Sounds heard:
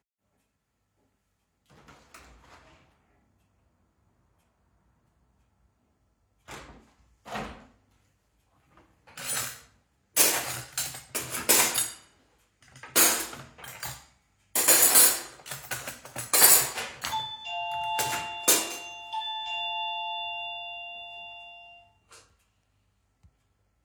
bell ringing, cutlery dishes, window open close